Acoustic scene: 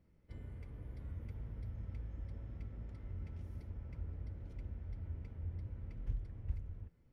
car